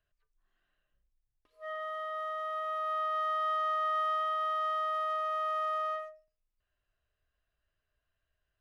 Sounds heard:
wind instrument and woodwind instrument, musical instrument, music